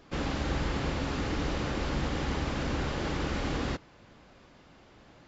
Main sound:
valve